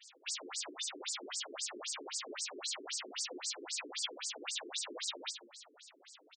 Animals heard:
Black-capped Chickadee, Gray Catbird